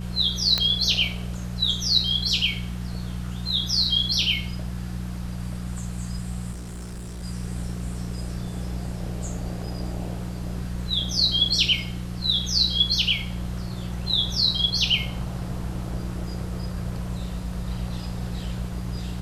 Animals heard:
Rufous-breasted Wren